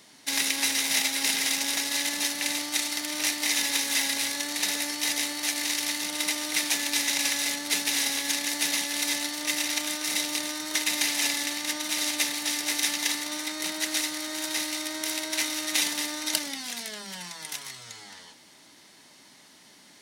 Coffee grinder at work, spinning down. Recorded with Sennheiser MKE 300 directional electret condenser mic on DV camcorder. Minimal processing, normalized to -3.0 dB.
grind, household, machine, noise, whir